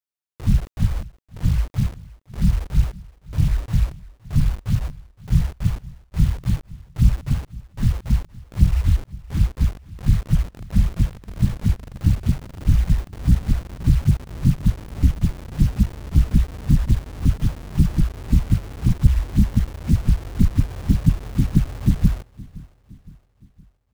Heart beat.Fright.The increase and decrease in heart rate(6lrs)
The sound of a pulsating heart muscle or heart, with an increase and decrease in the intensity of the pulse, as with sudden stress. With concomitant blood pressure murmur. Created artificially. Hope this will be helpful to you. Enjoy it!
Please, share links to your work where this sound was used.
Note: audio quality is always better when downloaded.
afraid, beat, blood, body, cinematic, contractions, dramatic, fear, fright, heart, heart-beat, heartbeat, horror, human, loop, noise, palpitation, pulse, pump, pumping, regular, rhythm, scary, sounddesign, stethoscope, stress, thriller, thump, video